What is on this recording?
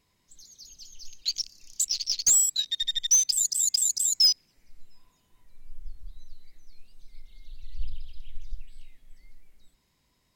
Dawn chorus Ashdown Forrest Distact Cuckoo
Early (for me) morning recording of the spring dawn chorus over Ashdown Forest on the 30th April 2016 around 5 am.
bird-song, blackbird-song, Ashdown-forest, call, Chiffchaff-song, cuckoo, Dawn-chorus